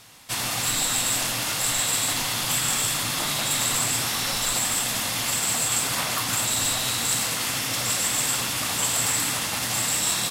Costa Rica 4 - Waterfall Stream Insects
ambiance, costa-rica, summer, central-america, stream, field-recording, waterfall, insects, nature